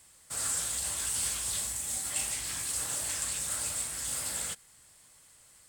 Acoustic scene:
kitchen